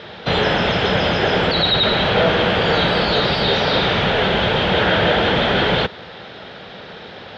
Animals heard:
Black-throated Blue Warbler, Blackburnian Warbler, Magnolia Warbler, Winter Wren